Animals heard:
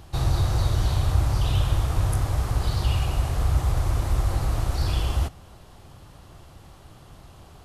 Ovenbird, Red-eyed Vireo